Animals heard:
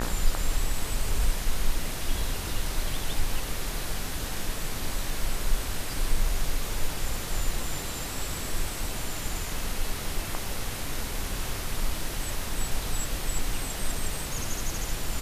Cassin's Finch, Golden-crowned Kinglet, Hammond's Flycatcher, Red-breasted Nuthatch